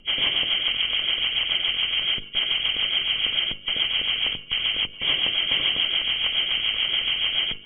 these are from LSDJ V 3.6 Compliments of a friend in Scotland.
Song 1 - 130 BPM
Song 2 - 110
Song 3 - 140
Take them and EnjoI the rush~!
gameboy, melodies, construction, nanoloop, littlesounddestructionjockey, lsdj, drums